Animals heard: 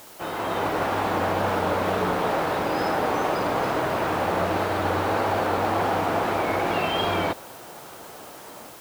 Hermit Thrush